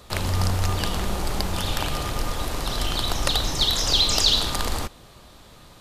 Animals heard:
Ovenbird, Red-eyed Vireo